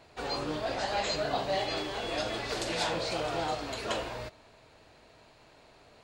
Old style breakfast and idle chatter at the Gun Club Cafe on a weekday morning recorded with DS-40.
ambience, breakfast, field-recording, interior, lunch, restaurant